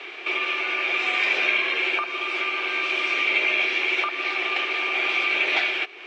rocket toy 191210
19.12.2010: about. 20.00. rocket toy. M1 supermarket in Poznan.